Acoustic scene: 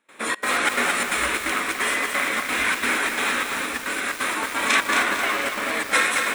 restaurant